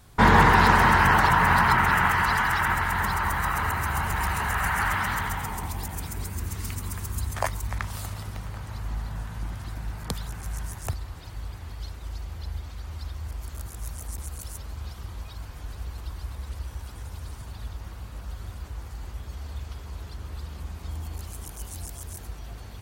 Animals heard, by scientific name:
Omocestus viridulus